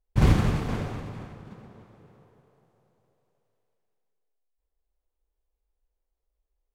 A totally synthetic explosion sound that could be the firing of a large gun instead of a bomb exploding. The reverberant tail is relatively short, in contrast to many others in this pack. Like the others in this series, this sound is totally synthetic, created within Cool Edit Pro (the ancestor of modern-day Adobe Audition).
bomb, gun, good, blast, synthetic